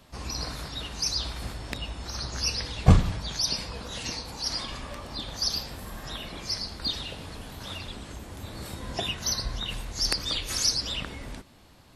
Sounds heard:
chirp and tweet, bird, wild animals, animal, bird vocalization and bird call and bird song